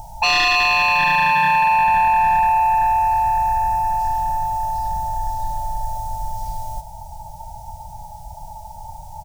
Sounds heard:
bell, doorbell, door, domestic sounds and home sounds, alarm